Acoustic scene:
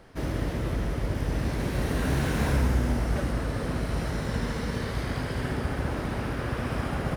street